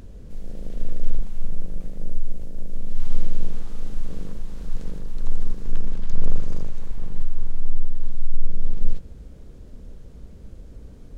cat purring in bed
Field recording of a purring cat in a bed, so some rusteling of the sheets is expected.
Recorded with a binaural Mic, so it sounds best with headphones
bed, binaural, cat, purr, purring, relax